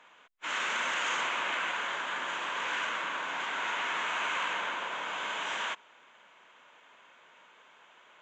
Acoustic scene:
street